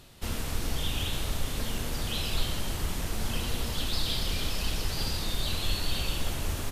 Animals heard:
Eastern Wood pewee, Ovenbird, Red-eyed Vireo